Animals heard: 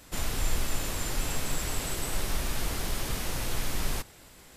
Golden-crowned Kinglet, Red-breasted Nuthatch